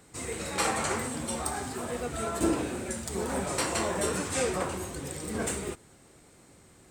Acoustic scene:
restaurant